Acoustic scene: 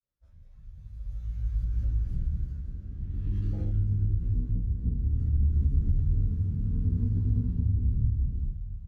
car